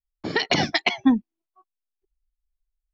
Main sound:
cough